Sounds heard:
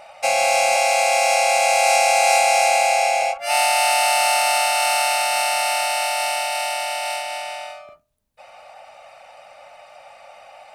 harmonica, musical instrument, music